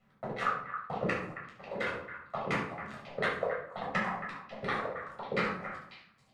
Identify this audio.
Footsteps Walking On Gravel Stones Medium Pace
Asphalt, Beach, Boots, Clothing, Concrete, Fabric, Fast, Footsteps, Gravel, Loose, Man, medium-pace, medium-speed, Outdoors, Path, Pavement, Road, Rock, Running, Sand, Shoes, Sneakers, Snow, Staggering, Stone, Stones, Trainers, Trousers, Walking, Woman